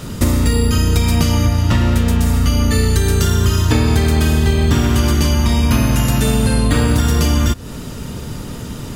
Short loops 14 03 2015 4
made in ableton live 9 lite - despite many crashes of ableton live 9 lite
;the program does not seem to work very well on my pc - luckily the program has
built in recovery for my midi projects after crashes occur.
- vst plugins : Balthor, Sympho, Alchemy, ToyOrgan, Sonatina Flute- Many are free VST Instruments from vstplanet !
bye
gameloop game music loop games organ piano sound melody tune synth ingame happy bells
music, sound, loop, synth, melody, bells, games, game, gameloop, tune, organ, ingame, piano, happy